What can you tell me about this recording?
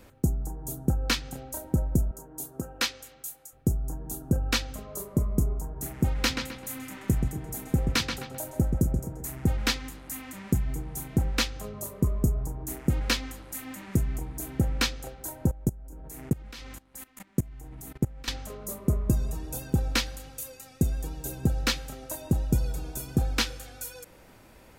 Hip hop beat made in FL Studio with stock sounds.
Produced and written by NolyaW
blitz, gulp, hip, hop, instrumental, NolyaW, rap